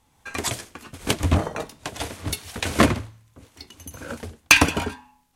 Rummaging in closet
clatter, objects, random, rumble, rummage